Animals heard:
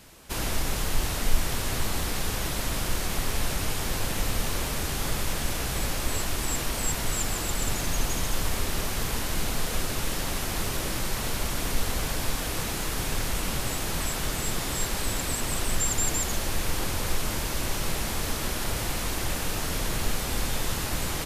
Golden-crowned Kinglet, Mountain Chickadee